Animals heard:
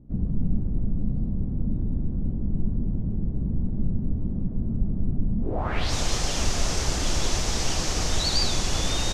Black-capped Chickadee, Eastern Wood pewee, Red-eyed Vireo